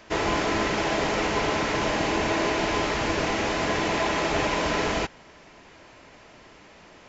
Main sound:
fan